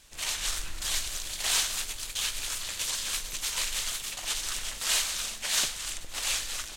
Stowe Brook 3/Footsteps in Dry Leaves
A brook in a forest in Stowe, Vermont, recorded in mid October with a Marantz PMD661 using an Audio-Technica BP4025 stereo microphone. You can hear my footsteps as I'm walking through dry leaves, the splashing water as I stop several times by a brook, and, towards the end, some crows cawing in the trees.
dry-leaves, ambient, footsteps, crows, Vermont, forest, brook, stream, field-recording, water